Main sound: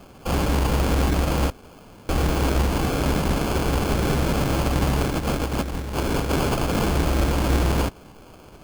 fan